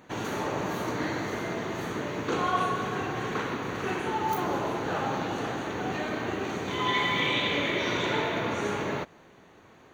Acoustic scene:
subway station